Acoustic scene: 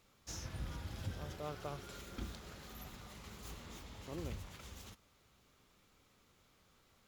street